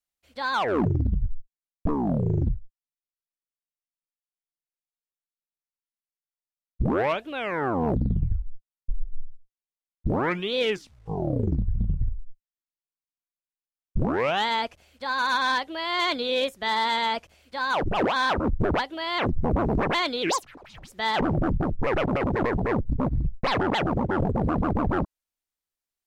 One that escaped the folder, but I found it hiding on my desktop amongst the scattered icons. Made in analog x via direct to disk render, this monophonic attempt at advanced scratching technique brings the noise of vinyl from the late 1990's.
scratch, scratching, tunrtable, turntablism, vinyl